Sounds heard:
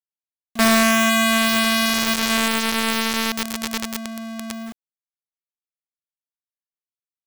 wind instrument and woodwind instrument, musical instrument, music